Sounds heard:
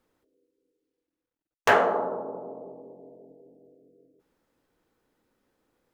drum, percussion, musical instrument, music